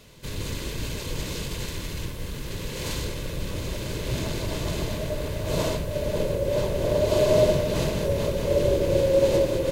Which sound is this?
I'm proud of this single-track sample of myself making wind noises in my room with my AKG. I almost feel like I'm there, if that makes sense.
competition, element, human-sample, wind